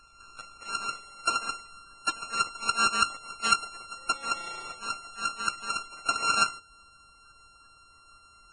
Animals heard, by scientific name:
Dendropsophus minutus, Dendropsophus nanus, Physalaemus albonotatus, Pithecopus azureus